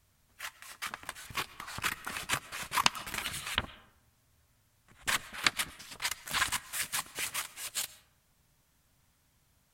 Recording of sheets of paper being cut.